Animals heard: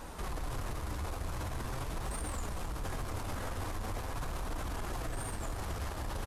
unidentified bird